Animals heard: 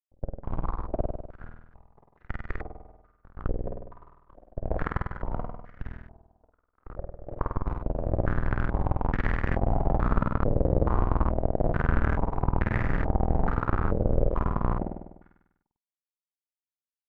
Hawaii Amakihi